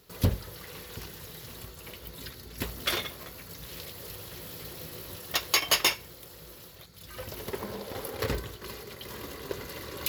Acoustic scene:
kitchen